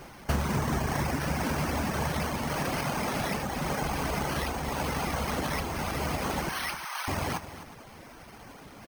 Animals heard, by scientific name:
Meimuna opalifera